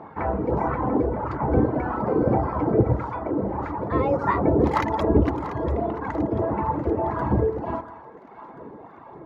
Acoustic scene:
car